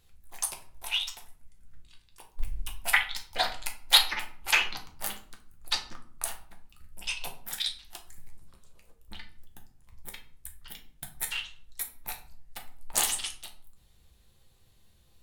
Egg crack and pulp
Miked at 4-6" distance.
Egg cracked and emptied into a ceramic bowl; pulp squished between fingers.
crack, egg, eggshell, fluid, food, gelatinous, oozy, pulp, slick, Squish